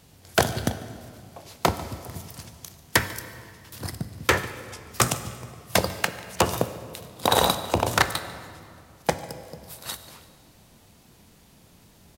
Feild-recording, Wind, Water, Fire, Earth.
Feild-recording, Fire